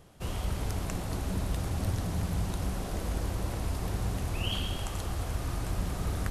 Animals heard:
Great Crested Flycatcher